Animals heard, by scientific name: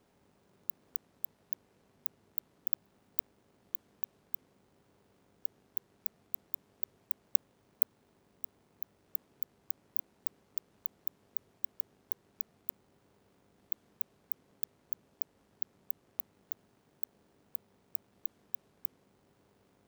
Cyrtaspis scutata